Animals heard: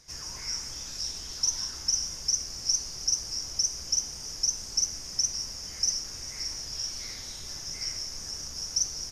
Black-faced Antthrush, Dusky-capped Greenlet, Gray Antbird, Thrush-like Wren